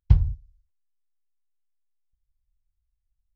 Dirty Tony's Kick Drum Mx 053
This is the Dirty Tony's Kick Drum. He recorded it at Johnny's studio, the only studio with a hole in the wall!
It has been recorded with four mics, and this is the mix of all!
tonys, drum, dirty, punk, tony, kit, pack, realistic, kick, raw